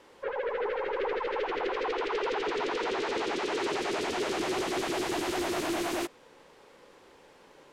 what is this
syn whoosh abrupt end 04
A buildup Whoosh!
buildup, effect, fx, sfx, whoosh